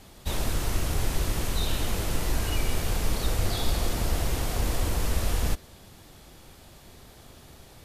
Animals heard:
Blue-headed Vireo